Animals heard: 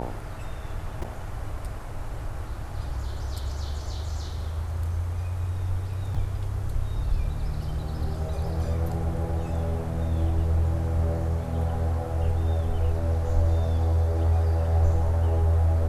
Blue Jay, Ovenbird